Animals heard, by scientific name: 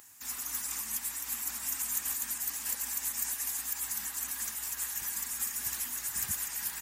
Chorthippus apricarius